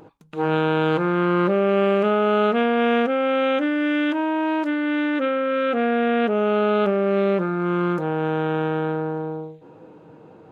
Sax Alto - D# Major
Part of the Good-sounds dataset of monophonic instrumental sounds.
instrument::sax_alto
note::D#
good-sounds-id::6823
mode::major